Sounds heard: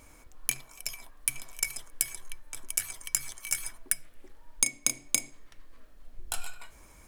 dishes and pots and pans, liquid, domestic sounds and home sounds